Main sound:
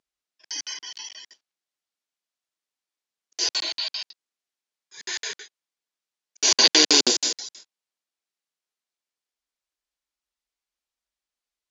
sniff